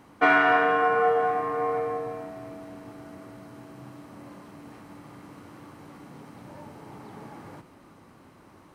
Church Bell 02
Antique, Bell, Plate, Ringing